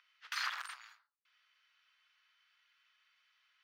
anime punch
A cartoonish punch inspired by JoJo's Bizarre Adventure.
damage, anime, punch, cartoon, impact